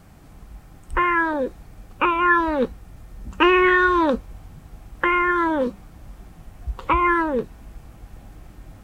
My cat has an interesting meow and likes to have conversations. My half of the chat is cut.
Recorded with a Sennheiser ME-80 going straight into a Zoom H5. Noise reduction and gain added in Audition.